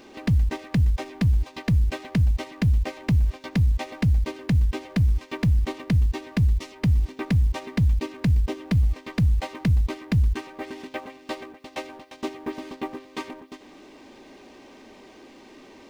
Sinthy stuff
A sound I constructed while fooling around the Predator synth inside of FL Studio.
ENJOY!
If you do decide to use this in any of your productions, don't forget where you got it from.
Thanks in advance.
fl, guitar, house, like, predator, sample, studio, Synth, trance